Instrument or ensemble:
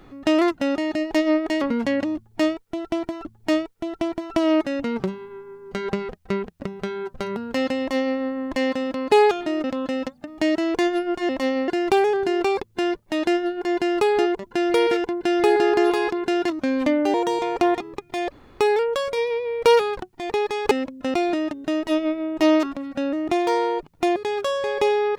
acoustic guitar